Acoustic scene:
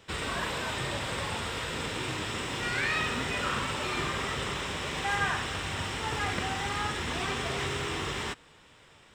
residential area